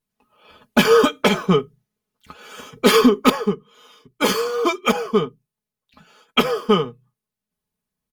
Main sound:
cough